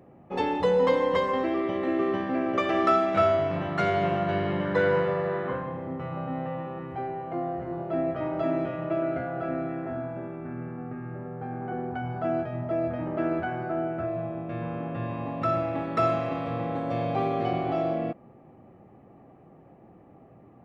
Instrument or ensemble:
solo piano